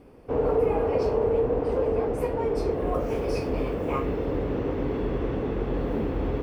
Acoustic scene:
subway